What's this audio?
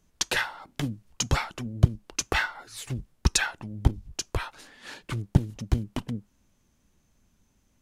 Beat umka 4b 120bpm
beat, beatbox, bfj2, dare-19, loop